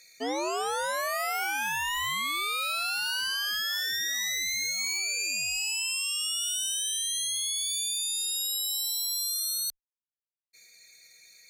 Uplifter Sweep 10s Three-Tones
Three generated tones with varying degrees of modulation sweeping up from 0.1--13k hz. Panned left, right, center.
119, build, build-up, effect, FX, noise, sidechain, sine, sweep, sweep-up, tone, uplifter, up-sweep, upsweep